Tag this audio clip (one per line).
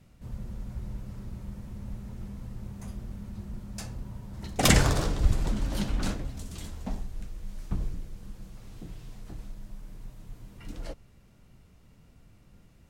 ambience
close
doors
down
elevator
entering
machine
open
slide
steps
up